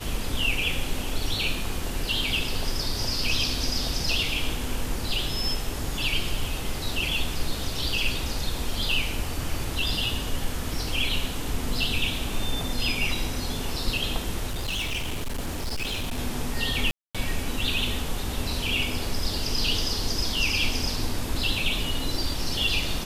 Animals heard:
Hermit Thrush, Ovenbird, Red-eyed Vireo